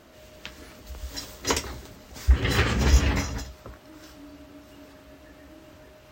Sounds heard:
footsteps